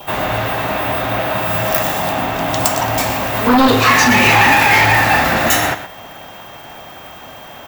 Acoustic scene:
elevator